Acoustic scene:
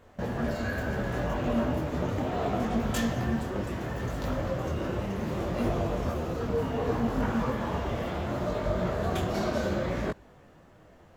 crowded indoor